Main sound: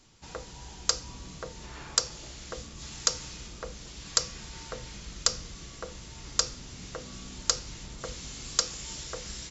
valve